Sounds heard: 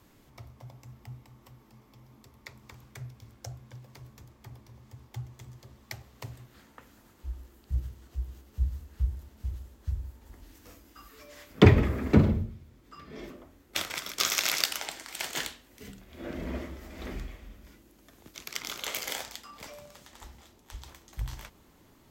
footsteps, keyboard typing, phone ringing, wardrobe drawer open close